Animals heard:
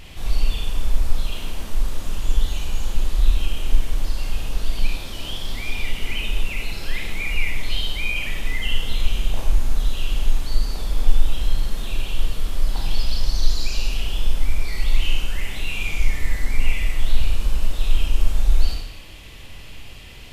Black-and-white Warbler, Chestnut-sided Warbler, Eastern Wood pewee, Red-eyed Vireo, Rose-breasted Grosbeak